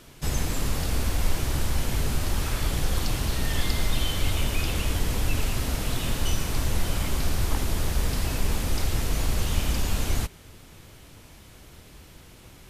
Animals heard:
American Robin, Black-and-white Warbler, Hermit Thrush